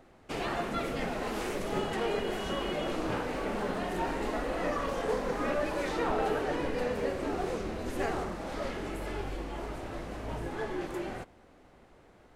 Traditional Farmers market in middle fall season in small town in produce section.